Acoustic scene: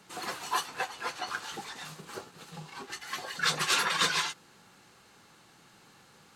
kitchen